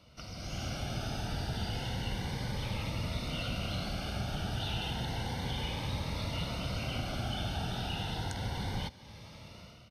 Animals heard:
Black-throated Blue Warbler, Black-throated Green Warbler, Red-eyed Vireo